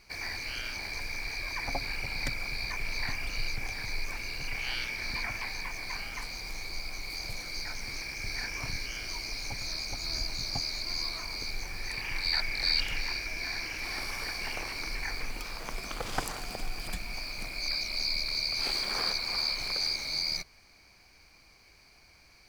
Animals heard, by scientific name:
Eumodicogryllus bordigalensis